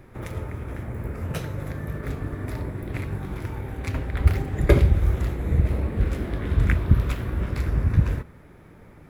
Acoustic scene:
residential area